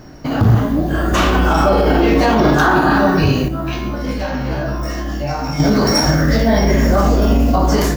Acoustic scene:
crowded indoor